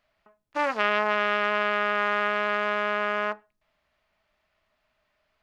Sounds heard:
trumpet, brass instrument, musical instrument, music